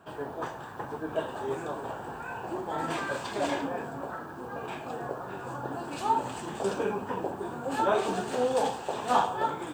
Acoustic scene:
residential area